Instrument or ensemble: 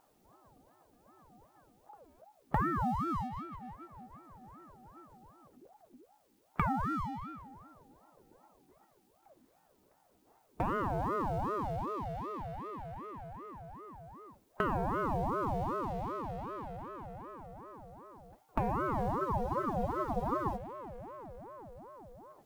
electric guitar